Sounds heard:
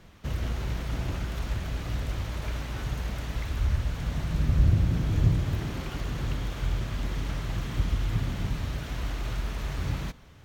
thunder, rain, water, thunderstorm